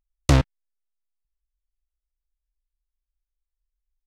Synth Bass 008
A collection of Samples, sampled from the Nord Lead.
synth, nord, bass, lead